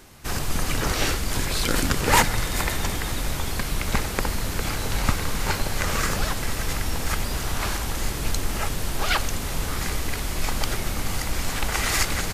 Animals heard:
Winter Wren